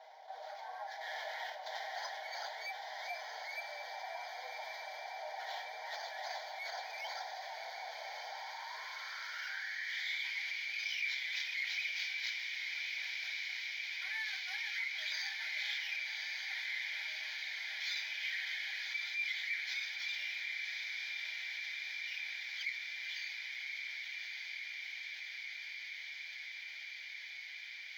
Recorded here are bird sounds from Yuen Po Street Bird Garden. Located in Kowloon, Yuen Po is Hong Kong's primary market for songbirds of all varieties, elaborate cages and general bird-owning supplies.
mini-disc, A/D, sound forge